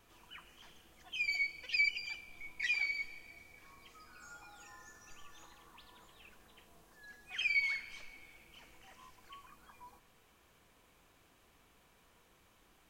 Fryers Forest Dawn long version
Recorded near Lake Haridas, Fryers Forest on 23rd February 2012.
cockatoo, forest, birds, atmos, fly, magpie, australia, insect, australian, field-recording, currawong